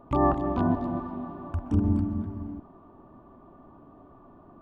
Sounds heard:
organ, keyboard (musical), musical instrument, music